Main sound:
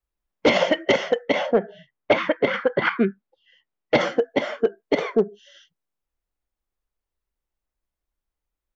cough